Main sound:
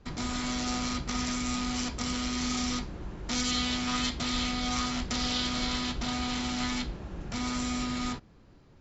slide rail